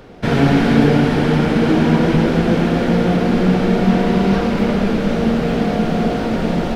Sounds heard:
train, rail transport, vehicle